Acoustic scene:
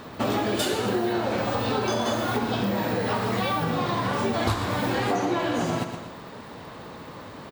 crowded indoor